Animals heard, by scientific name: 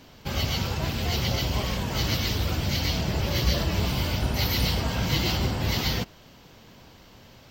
Pterophylla camellifolia